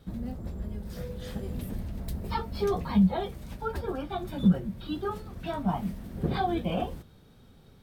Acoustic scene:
bus